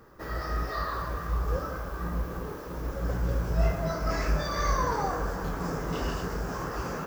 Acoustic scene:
residential area